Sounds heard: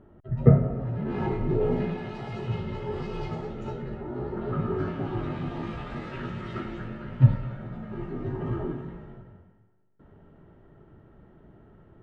toilet flush, domestic sounds and home sounds